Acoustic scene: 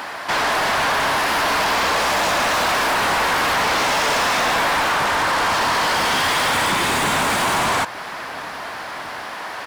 street